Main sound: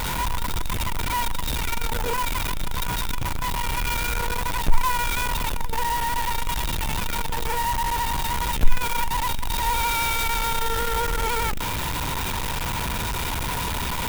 mosquito